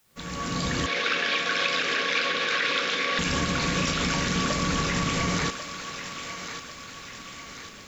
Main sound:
pump